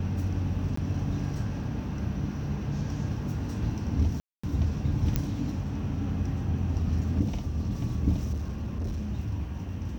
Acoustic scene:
bus